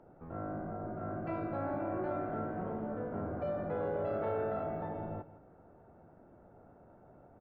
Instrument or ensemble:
solo piano